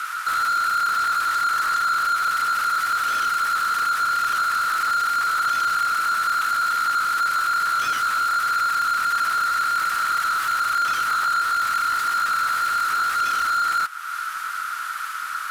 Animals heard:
Hawaii Amakihi, Japanese Bush Warbler